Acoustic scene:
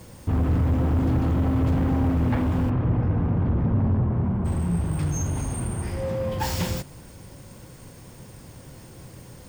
bus